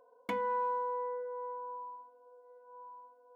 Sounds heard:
acoustic guitar, guitar, plucked string instrument, musical instrument, music